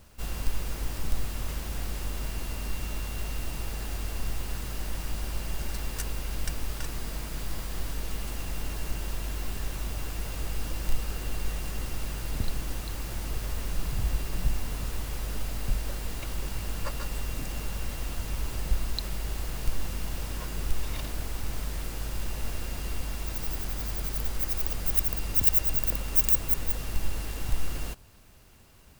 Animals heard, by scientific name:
Odontura stenoxypha